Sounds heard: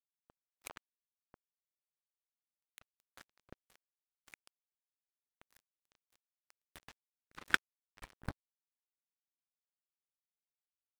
scissors, domestic sounds and home sounds